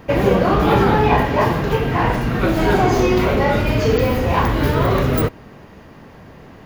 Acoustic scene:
subway station